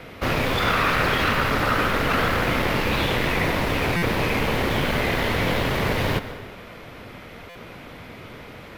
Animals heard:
American Crow